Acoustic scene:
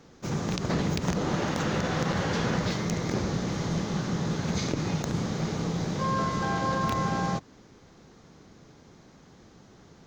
subway